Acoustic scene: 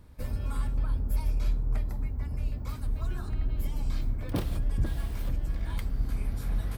car